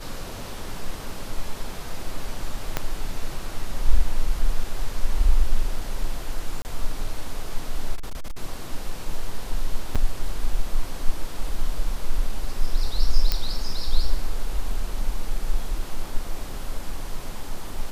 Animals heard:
Common Yellowthroat